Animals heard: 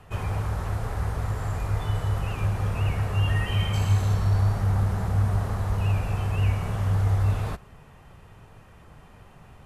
American Robin, Wood Thrush